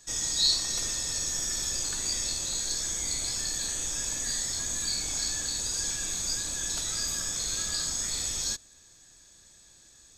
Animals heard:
Black-billed Thrush, Buckley's Forest-Falcon, Long-billed Woodcreeper, Rufous-fronted Antthrush